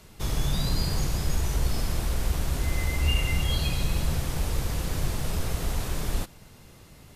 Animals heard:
Eastern Wood pewee, Hermit Thrush